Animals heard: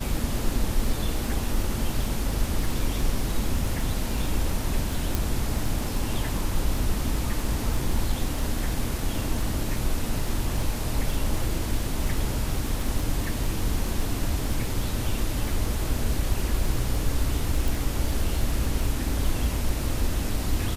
Red-eyed Vireo